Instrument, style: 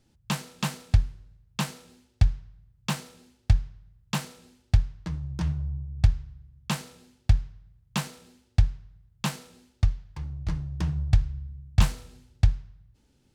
drum kit, rock